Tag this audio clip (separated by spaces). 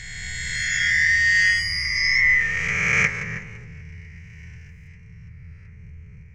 closed closing door gate gates industrial iron key keys lock locked locking old rusty squeak squeaks steampunk